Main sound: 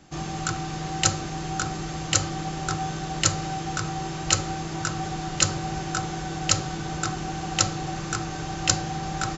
valve